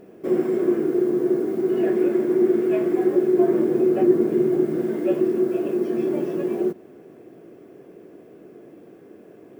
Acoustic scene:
subway